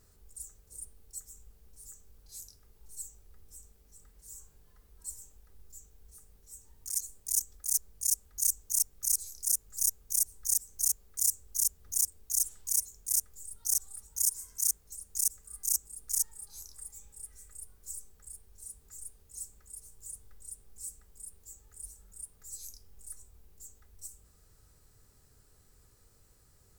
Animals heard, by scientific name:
Pholidoptera macedonica